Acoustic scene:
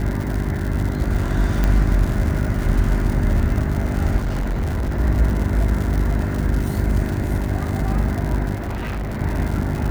residential area